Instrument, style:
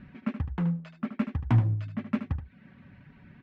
drum kit, latin